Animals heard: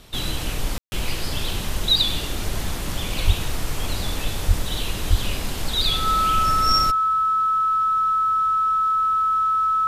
Black-throated Green Warbler, Blue-headed Vireo, Eastern Wood pewee, Red-eyed Vireo